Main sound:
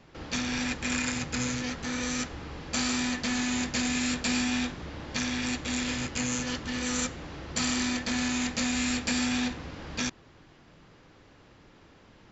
slide rail